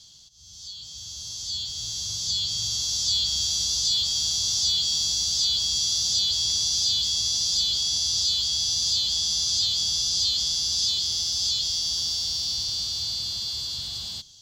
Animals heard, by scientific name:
Neotibicen pruinosus